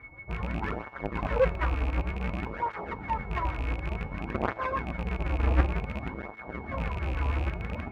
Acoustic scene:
residential area